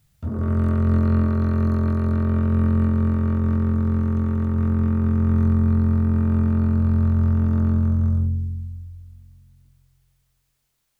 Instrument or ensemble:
contrabass